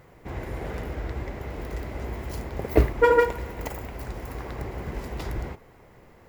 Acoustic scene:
residential area